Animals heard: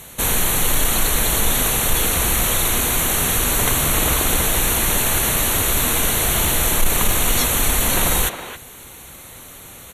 Eurasian Skylark, Hawaii Amakihi